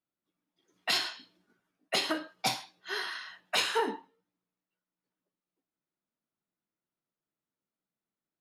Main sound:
cough